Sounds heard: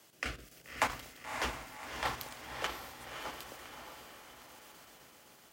footsteps